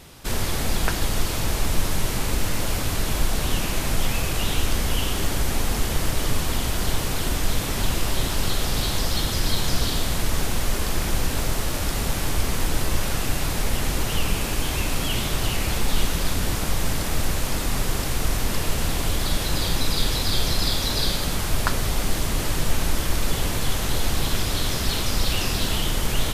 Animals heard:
Ovenbird, Scarlet Tanager